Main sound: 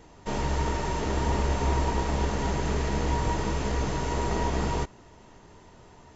fan